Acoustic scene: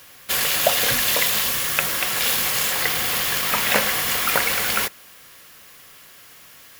restroom